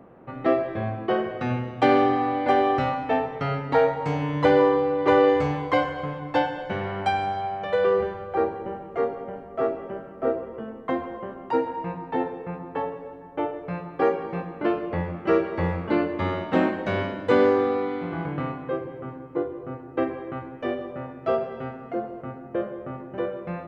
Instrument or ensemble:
solo piano